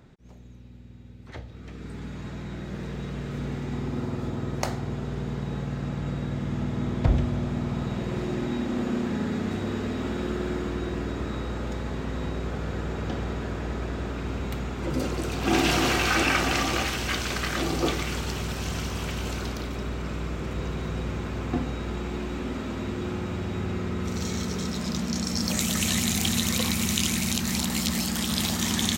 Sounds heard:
door open close, light switch, running water, toilet flushing